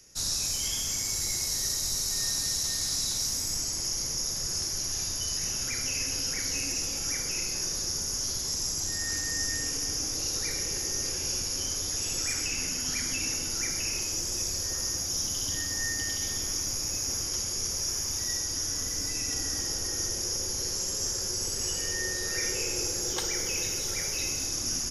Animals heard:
Black-faced Antthrush, Buff-breasted Wren